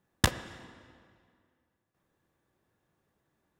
Sine waves processed randomly to make a cool weird video-game sound effect.
random, glitch, fx, video, effect, game, electronic, processed, pc